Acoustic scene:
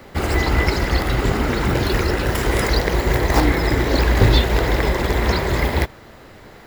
park